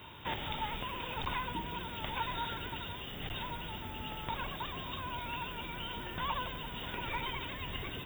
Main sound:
mosquito